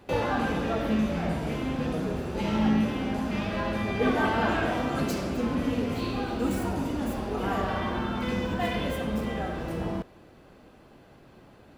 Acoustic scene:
cafe